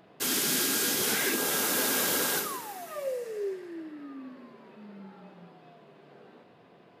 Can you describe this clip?
high-powered blowing sound, usable in techno tracks
blowing, machine, hand, vroom, electric, transformer, robots